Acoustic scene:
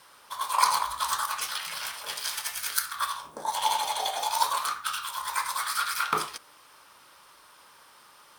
restroom